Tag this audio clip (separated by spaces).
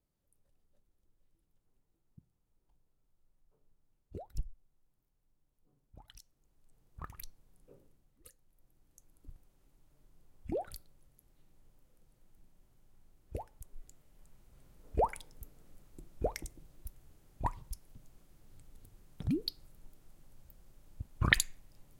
blub water